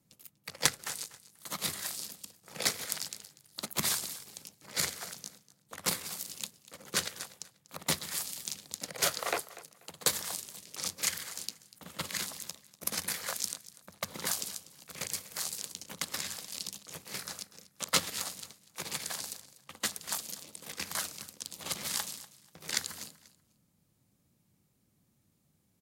Footsteps Walking On Gravel Stones Slow Pace
Loose, Snow, Outdoors, Concrete, Gravel, Sneakers, Path, Trainers, slow-speed, Sand, Running, Clothing, Rock, Footsteps, Road, Stone, Pavement, Man, Asphalt, Beach, Shoes, Boots, slow-pace, Trousers, Fast, Stones